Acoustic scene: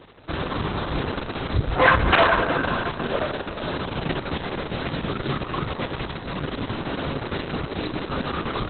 park